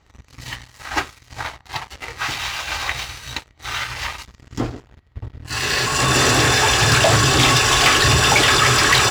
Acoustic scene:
kitchen